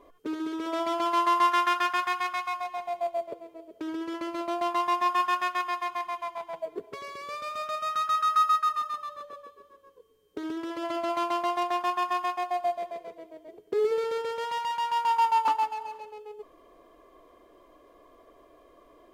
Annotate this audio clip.
trem wah
Sound is guitar into Danelectro tremolo and ME-30 on a wah setting. Not much else that I can remember. Another example of me trying to rip off Throbbing Gristle.
vocal, bend, voice, wah, tremolo, guitar